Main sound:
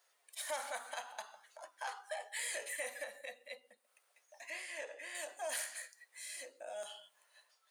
laughter